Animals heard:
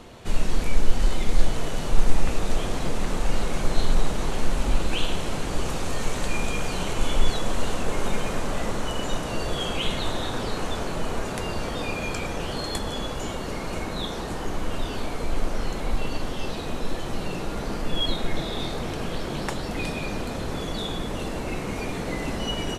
Hawaii Amakihi, Iiwi